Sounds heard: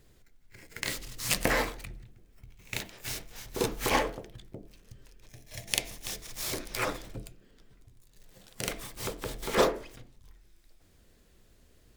domestic sounds and home sounds